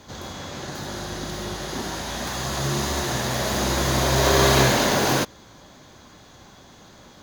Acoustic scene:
residential area